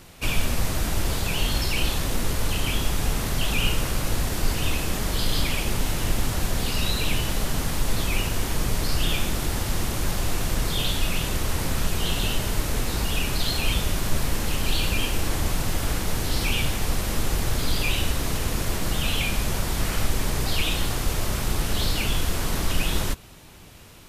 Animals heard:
Red-eyed Vireo